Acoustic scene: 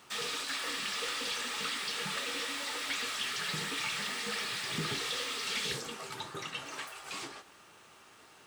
restroom